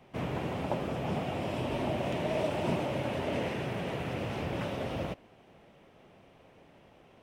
Barn wind 005
This is a recording in a run-down old barn during a heavy windstorm. Lots of rattling shingles, doors, etc.
Recorded with: Sound Devices 702T, Sanken CS-1e
barn, gust, shake, wood, wind, country, storm, rattle, gate, door